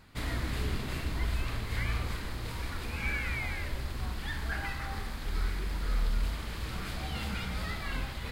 Playground Planten un Blomen
Planten un Blomen is a park with a size of 47 ha directly in the center of Hamburg. The name is low german and means plants and flowers. This track was recorded near a playground, were the kids were playing with some water. Soundman OKM and DR2 recorder.
binaural, field-recording, kids, playground